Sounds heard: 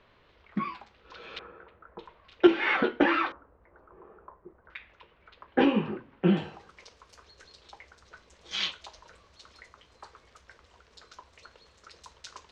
cough, respiratory sounds